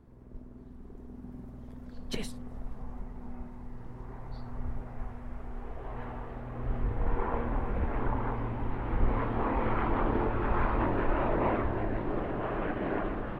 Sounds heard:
aircraft, vehicle